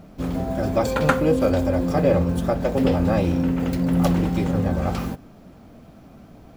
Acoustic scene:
restaurant